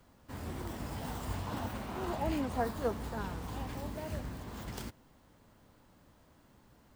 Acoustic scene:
residential area